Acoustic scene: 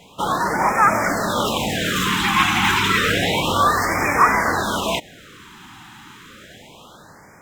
park